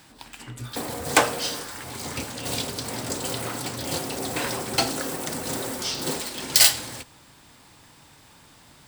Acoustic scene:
kitchen